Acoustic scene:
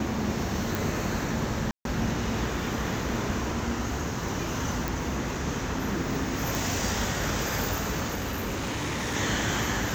street